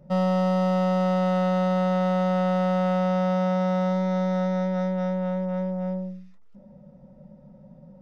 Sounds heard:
wind instrument and woodwind instrument, musical instrument, music